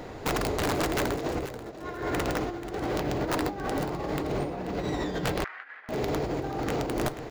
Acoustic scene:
crowded indoor